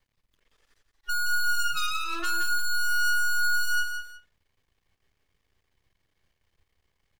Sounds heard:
wind instrument and woodwind instrument, musical instrument, music